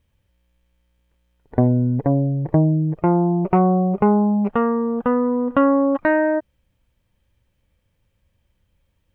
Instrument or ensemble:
electric guitar